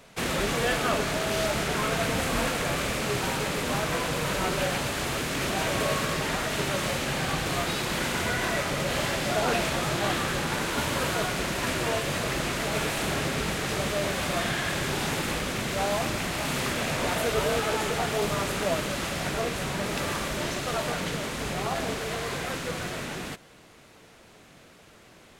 15 ambient swimming pool
Sounds from swimming pool
CZ, Czech, Panska, Pool